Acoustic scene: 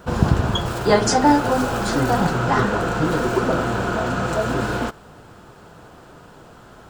subway